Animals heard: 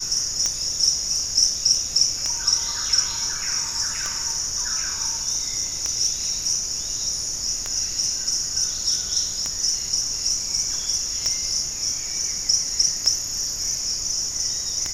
Collared Trogon, Dusky-capped Greenlet, Golden-crowned Spadebill, Hauxwell's Thrush, Thrush-like Wren, Yellow-margined Flycatcher, unidentified bird